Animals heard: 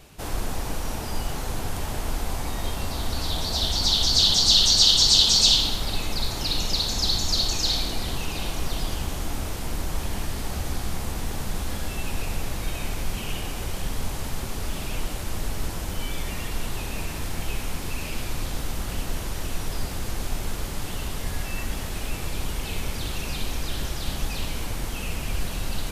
American Robin, Black-throated Green Warbler, Ovenbird, Wood Thrush